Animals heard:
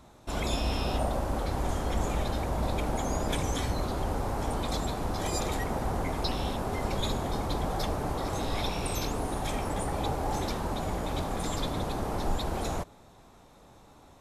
Common Grackle, Red-winged Blackbird